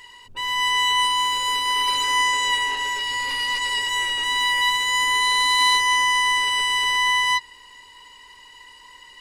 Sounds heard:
bowed string instrument, musical instrument, music